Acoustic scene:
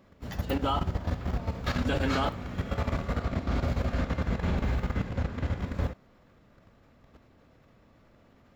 restaurant